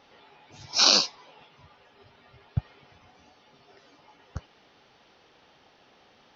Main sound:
sniff